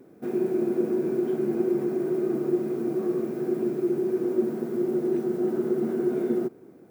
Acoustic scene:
subway